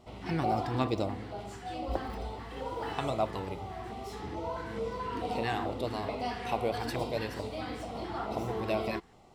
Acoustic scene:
cafe